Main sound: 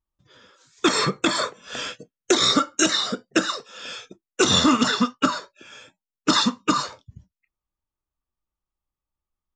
cough